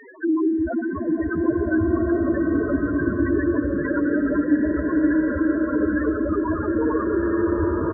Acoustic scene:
street